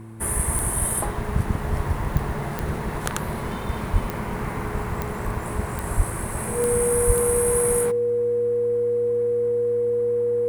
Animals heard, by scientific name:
Tettigonia cantans